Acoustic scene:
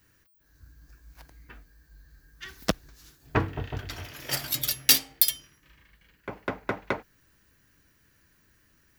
kitchen